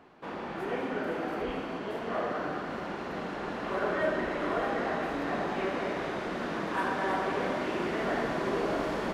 megafonia message while a train is arriving at the subway station.